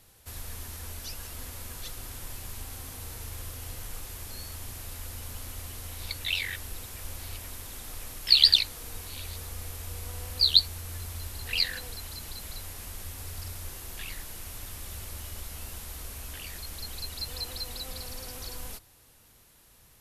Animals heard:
Eurasian Skylark, Hawaii Amakihi, House Finch